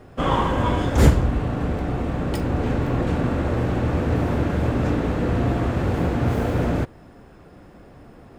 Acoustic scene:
subway